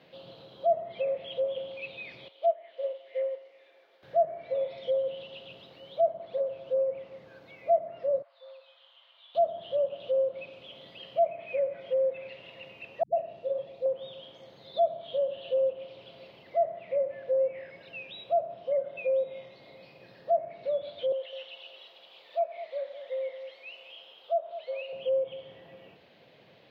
Käki kukkuu, erikoinen / Cuckoo, distant, unusual cuckooing in the forest, sometimes hoarse, mostly three-part cuckooing, small birds in the bg (Cuculus canorus)
Käki kukkuu kauempana epätyypillisesti. Kolmitavuinen, välillä käheä kukunta, myös tavallista kukuntaa, kesä. Taustalla muita lintuja. (Cuculus canorus)
Paikka/Place: Suomi / Finland / Parikkala, Uukuniemi
Aika/Date: 09.06.1998
Linnut, Soundfx, Luonto, Birds, Cuckooing, Cuckoo, Nature, Animals, Finnish-Broadcasting-Company, Tehosteet, Summer, Forest, Yle, Lintu, Finland, Kukkuminen, Field-Recording, Kukkua, Yleisradio, Suomi